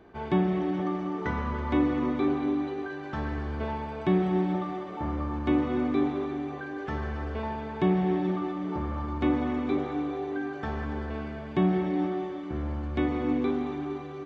Piano and effects track loop.
Instruments and synths:Ableton live,kontakt.
atmosphere, cinematic, classical, dramatic, effects, film, finale, game, interlude, intro, loop, melancholic, movie, music, orchestral, original, outro, Piano, romantic, sad, slow, solo, soundtrack, track